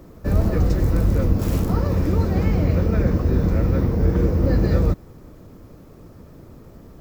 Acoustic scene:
car